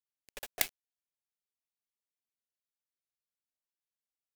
Old intercom button press and release 2
flat, foley, house, intercom, old, sample, telephone